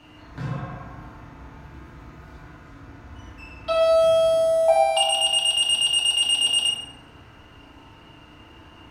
Onondaga County fire pager alerting for a call